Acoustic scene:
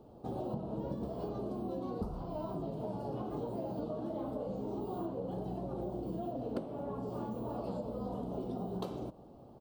crowded indoor